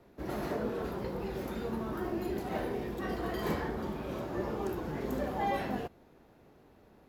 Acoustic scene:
restaurant